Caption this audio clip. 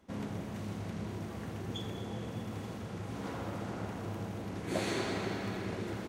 22 08 08-12 30-Iglesia con organo
The Gothic neighborhood is fulfilled with Churches. It’s not a strange thing to enter into one and find some organ’s master showing how to play to some of its pupils. At this recording we hear clearly the pupil playing different segments with the organ and, after the convenient master’s advices, play that segments one more time. We also hear people at the church speaking low, giving the soundscape a rumming background produced thanks to the big reverb of the church.
barcelona, organ, gotic, church